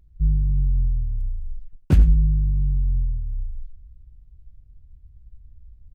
FATSUBKICK 198046EDITED
bass, club, deep, dnb, drop, drum, dubstep, effect, fall, fat, kick, low, sub, subby, trance, wobble